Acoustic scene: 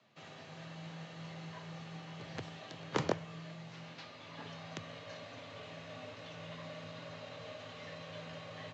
restroom